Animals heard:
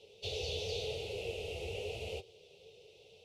Ovenbird